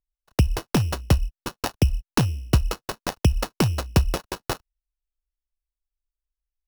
Wheaky 1 - 84BPM
A wheaky drum loop perfect for modern zouk music. Made with FL Studio (84 BPM).
beat, zouk, loop, drum